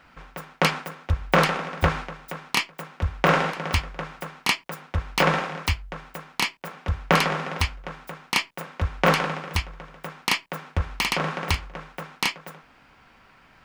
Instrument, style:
drum kit, neworleans